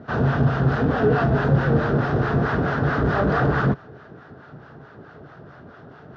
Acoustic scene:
street